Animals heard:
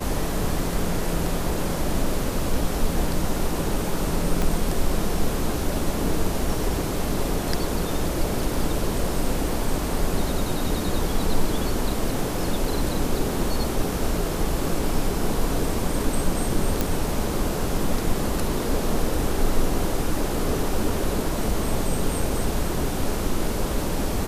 Blackpoll Warbler, Winter Wren